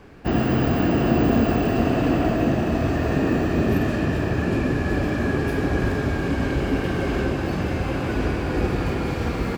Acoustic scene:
subway